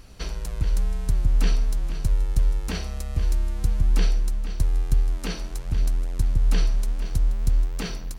when hip_hop was real and rough.3
created in reason..........bass.......and beat.